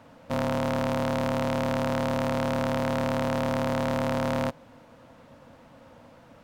machinery hum
Electronic hum created in Pro Tools.
drone, device, hum, machinery, science